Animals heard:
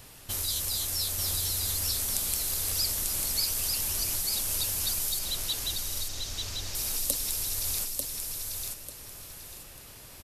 Hawaii Amakihi